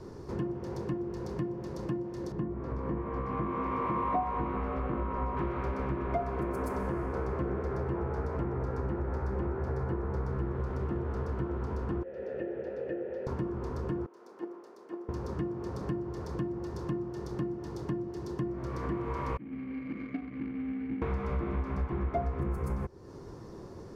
Orchestral Suspense Loop 2
Free!
120 BPM loop. Suspenseful and dramatic.
Passing, Music, Dark, Scary, Movie, Horror, Cluster, Cinematic, Atmosphere, Free, Being-Followed, Drone, Travel, Suspense, Orchestral, Thriller, Chase, Spooky, Film, Snooping, Ambient